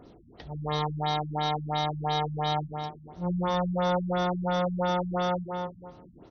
I sampled a small Magnus Chord organ. It's an electric instrument with a wind blower and the sound of an accordeon. First in the file are two sets of chords: first major, then minor. Followed by single tones, every 3 notes. With these it's simple to DIY a sample instrument for your favorite sequencer.